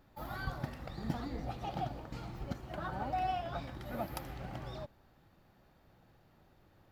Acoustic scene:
park